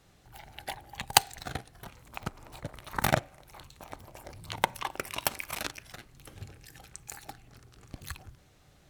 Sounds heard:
chewing and mastication, dog, domestic animals and pets, animal